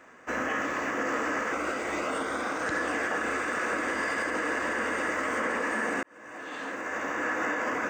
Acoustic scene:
subway